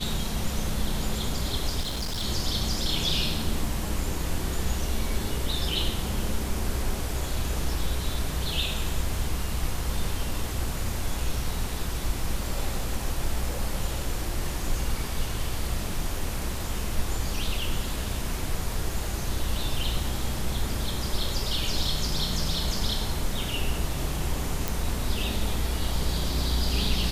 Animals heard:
Black-capped Chickadee, Ovenbird, Red-eyed Vireo